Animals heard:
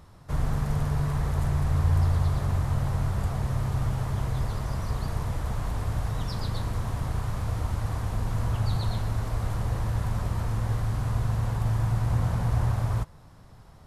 American Goldfinch, Gray Catbird